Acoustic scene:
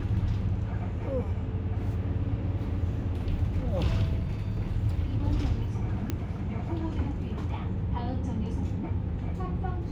bus